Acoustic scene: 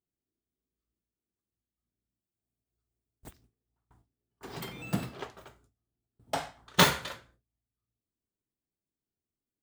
kitchen